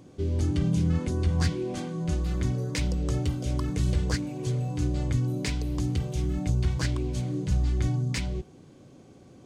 Loop DreamWorld TheCircus 03
A music loop to be used in storydriven and reflective games with puzzle and philosophical elements.
Philosophical, game, videogame, music-loop, Puzzle, indiedev, gamedev, video-game, gamedeveloping, games, Thoughtful, videogames, indiegamedev, gaming, sfx, music, loop